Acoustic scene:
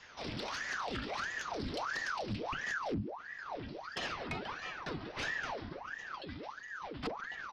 kitchen